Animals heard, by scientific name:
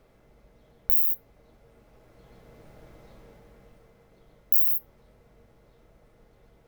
Isophya plevnensis